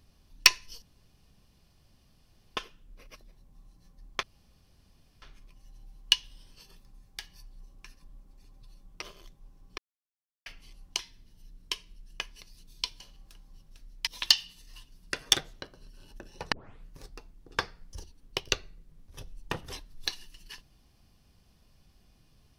Hitting two wooden spoons (Ok actually a spoon and a spatula) together.
wood, clack, kitchen, clacking, spoon, wooden, spoons, hit